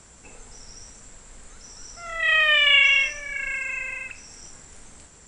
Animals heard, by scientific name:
Physalaemus albonotatus